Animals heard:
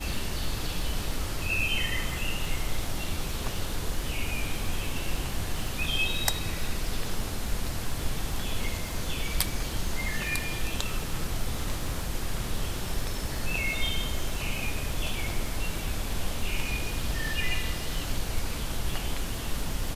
American Robin, Black-and-white Warbler, Black-throated Green Warbler, Ovenbird, Wood Thrush